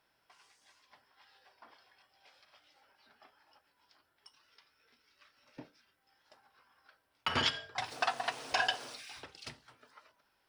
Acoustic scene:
kitchen